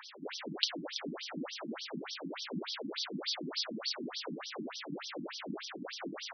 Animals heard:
Ovenbird